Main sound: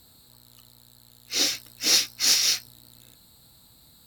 sniff